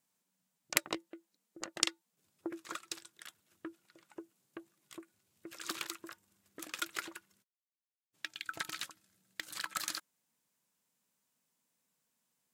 Recorded two can / tins with beer